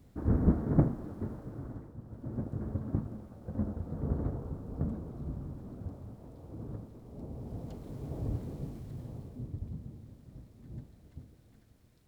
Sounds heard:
thunder, thunderstorm